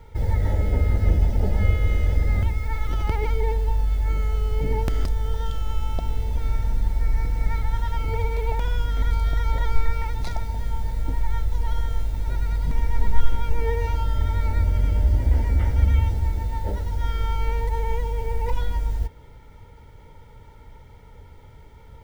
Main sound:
mosquito